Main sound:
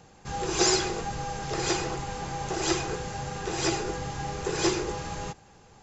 slide rail